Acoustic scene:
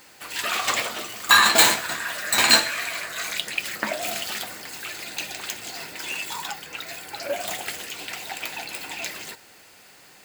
kitchen